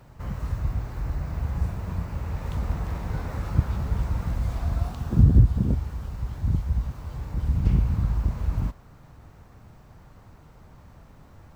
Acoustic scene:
residential area